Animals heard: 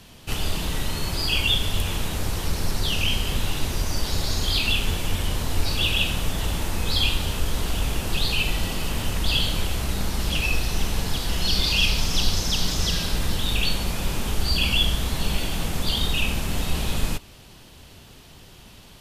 Black-throated Blue Warbler, Chestnut-sided Warbler, Eastern Wood pewee, Ovenbird, Red-eyed Vireo